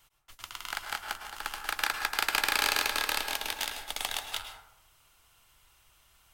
open old squeaky door
bending a empty, plastic bottle
door, squeak